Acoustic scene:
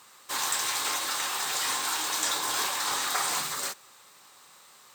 restroom